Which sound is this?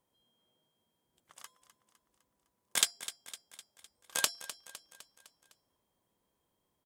Metallic attach, release
Attaching then releasing a metallic tool head.
A pair of Sennheiser ME64s into a Tascam DR40.
clank, release, hardware